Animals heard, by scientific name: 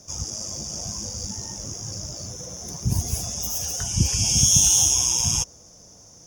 Cicada barbara